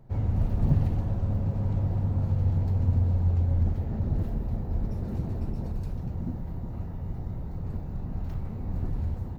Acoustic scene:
bus